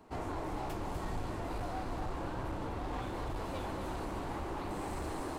de-noising equipments on C176 FAILS when riding Tseung Kwan O Line
A176, C176, metro-cammell, MTR, TKL, tseung-kwan-o-line